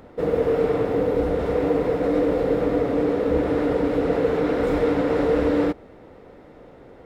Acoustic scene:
subway